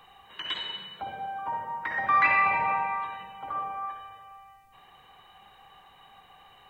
A bit eerie and mysterious sounding suspenseful piano improvisation.